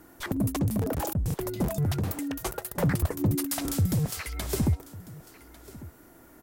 An old recording made with a tool I developed in Max/MSP called "Smooth Otter"